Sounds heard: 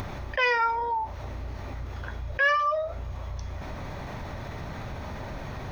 cat, domestic animals and pets, animal